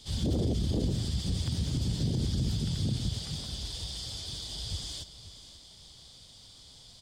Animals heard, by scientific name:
Psaltoda plaga